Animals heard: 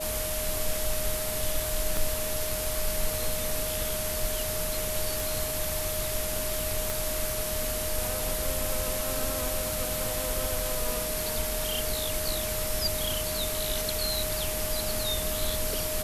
Eurasian Skylark